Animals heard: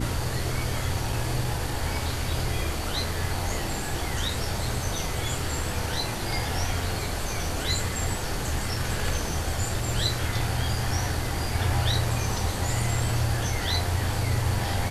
Azara's Spinetail